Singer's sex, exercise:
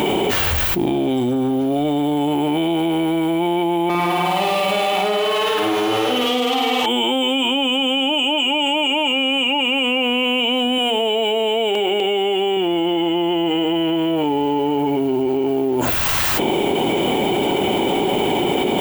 male, scales